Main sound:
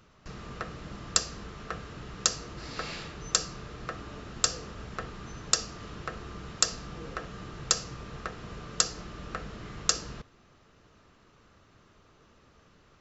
valve